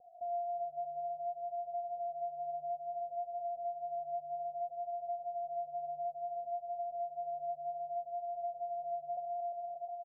Transistor Organ Violin - F5
Sample of an old combo organ set to its "Violin" setting.
Recorded with a DI-Box and a RME Babyface using Cubase.
Have fun!